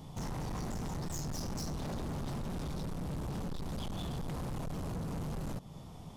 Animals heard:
Rufous-capped Warbler